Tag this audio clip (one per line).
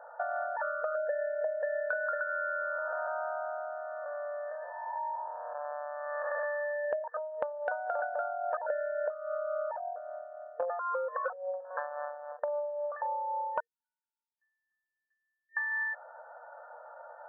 Keyboard
FM-synthesizer